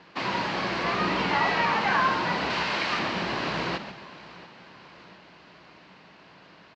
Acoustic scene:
park